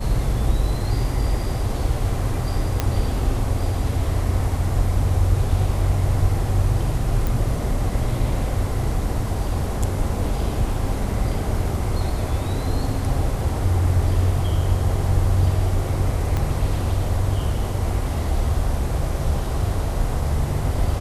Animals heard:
Eastern Wood-Pewee